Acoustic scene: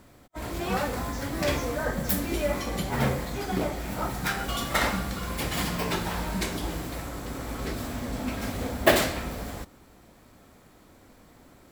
cafe